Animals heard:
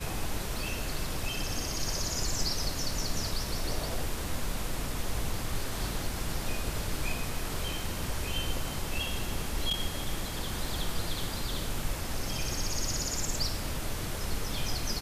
American Robin, Nashville Warbler, Northern Parula, Ovenbird